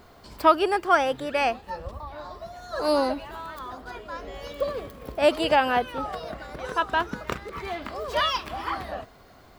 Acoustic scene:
park